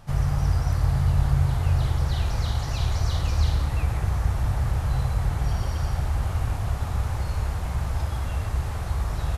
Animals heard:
Eastern Towhee, Northern Cardinal, Ovenbird